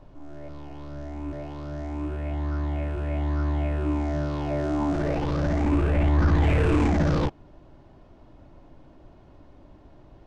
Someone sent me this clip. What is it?
This sample was created in Ableton Live 9 using various synths and layering.